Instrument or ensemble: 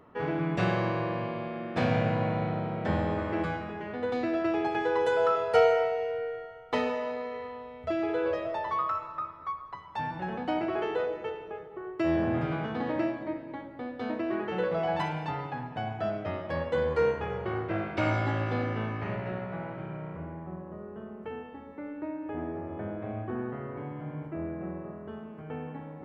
solo piano